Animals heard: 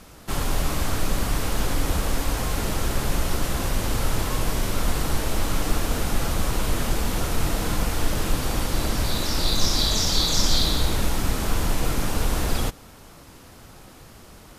Ovenbird